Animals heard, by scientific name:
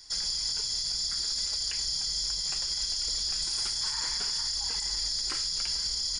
Boana albopunctata